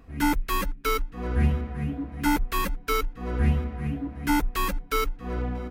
Dark Ruler
The Devil Managing a Key Board.Recorded at 118bpm.